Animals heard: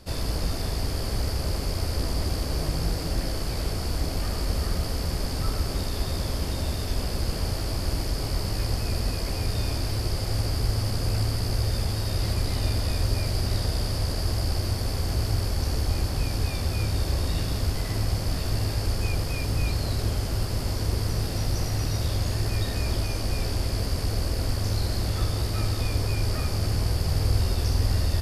American Crow, Blue Jay, Song Sparrow